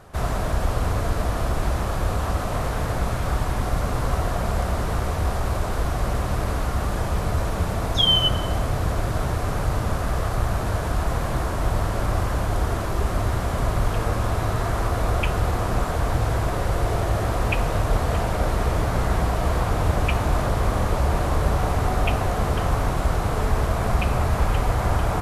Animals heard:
Red-winged Blackbird